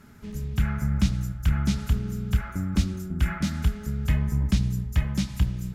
Crub Dub (All)
Roots Rasta Raggae 137.00 bpm
Raggae, Roots, 13700, Rasta